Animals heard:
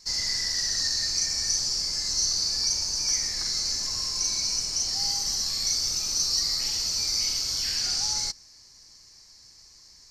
Black-faced Antthrush, Dusky-capped Greenlet, Dusky-throated Antshrike, Fasciated Antshrike, Hauxwell's Thrush, Screaming Piha, unidentified bird